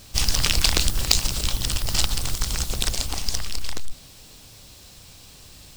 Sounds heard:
crumpling and crinkling